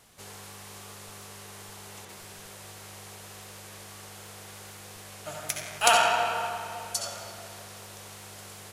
sop sax solo (reverb)
Well, for the benefit of Mr Kite, here is a sample clip of audio of myself playing the soprano sax. I was a semi-pro player for many years and always kept an archive of audio clips. This time with a lot of reverb. Enjoy.